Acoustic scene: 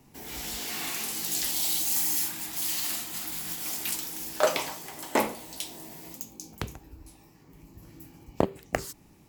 restroom